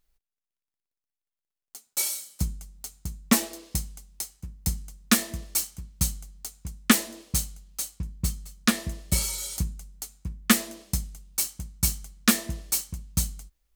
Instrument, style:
drum kit, hiphop